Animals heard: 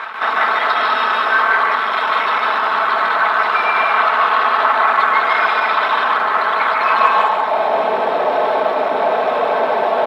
Red-winged Blackbird